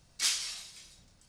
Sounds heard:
shatter, glass